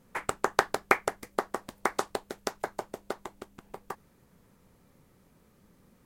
Hands Clapping
waking, applause, field-recording, up, patriotic, someone